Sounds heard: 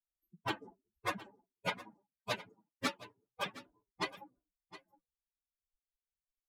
tools